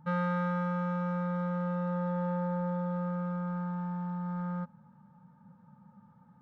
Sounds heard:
wind instrument and woodwind instrument, musical instrument, music